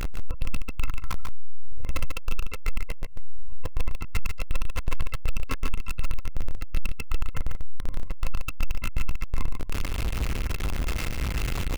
Experimental created by drawing patterns in windows Paint & imported into Bitmaps&Wavs; by. This sort of reminds me of the noises from Ringu when Sadako comes out of the TV set.